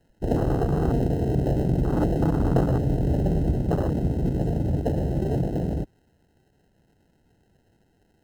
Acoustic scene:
subway station